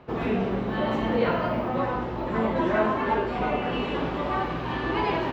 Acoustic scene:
cafe